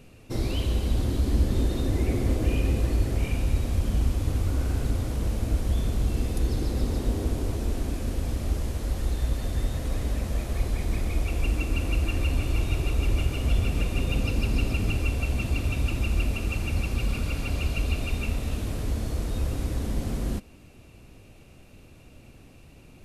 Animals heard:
Black-capped Chickadee, Great Crested Flycatcher, Northern Flicker